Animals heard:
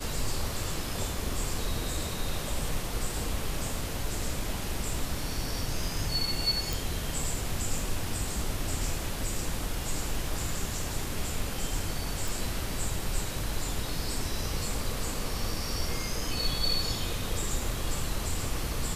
Black-throated Green Warbler, Eastern Chipmunk, Winter Wren, Yellow-bellied Sapsucker